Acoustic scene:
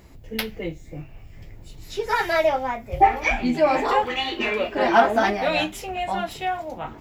elevator